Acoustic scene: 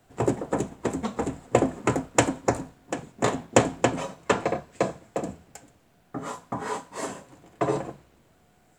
kitchen